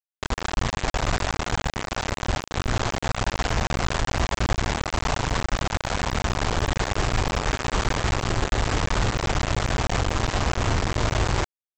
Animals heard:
American Goldfinch